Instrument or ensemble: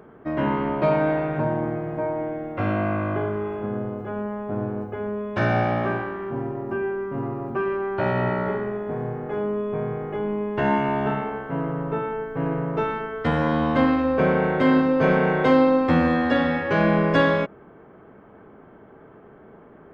solo piano